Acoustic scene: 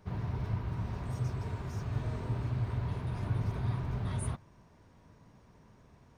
car